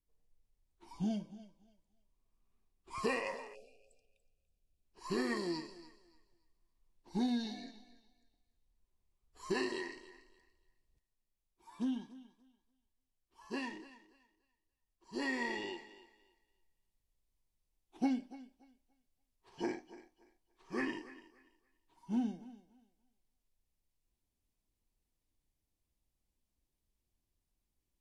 I shout/scream around or something.
Me recording verbally straining myself? I don't know how to express what this is actually..
You can download pre-cut files of each 'shouting' see comments